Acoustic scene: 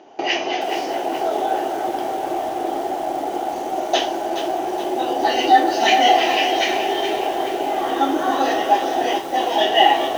park